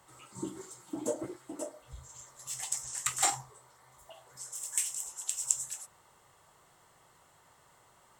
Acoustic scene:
restroom